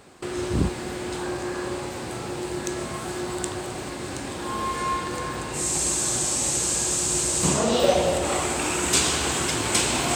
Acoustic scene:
subway station